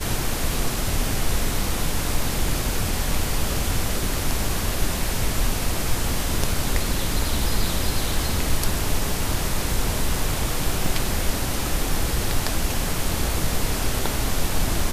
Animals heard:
Ovenbird